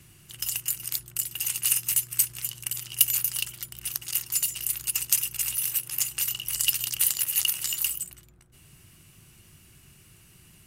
Sounds like "cling cling cling!"